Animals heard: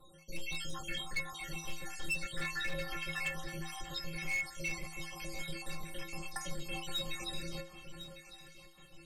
Apapane, Iiwi, Omao